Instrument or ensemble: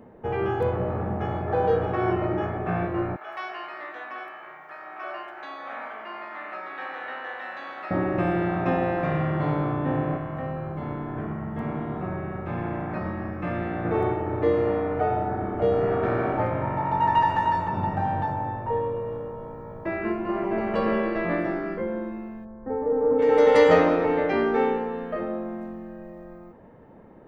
solo piano